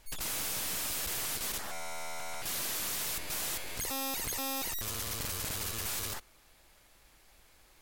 Glitch sound from RAW PDF
A raw PDF file loaded into audacity, giving a nice glitch sound
digital, electronic, glitch, noise, sound-design